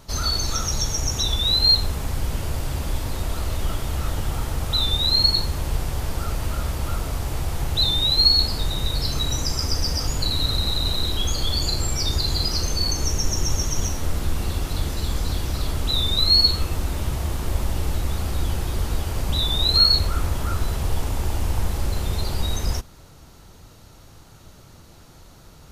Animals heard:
American Crow, Eastern Wood pewee, Ovenbird, Veery, Winter Wren